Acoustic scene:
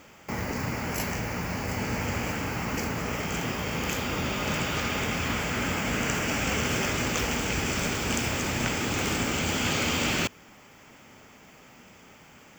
street